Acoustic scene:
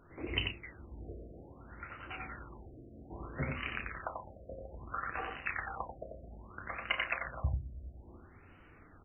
restroom